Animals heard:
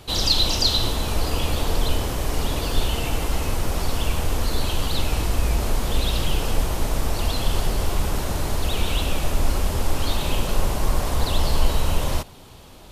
Ovenbird, Red-eyed Vireo